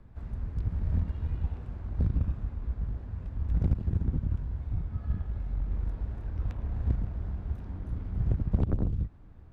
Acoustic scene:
residential area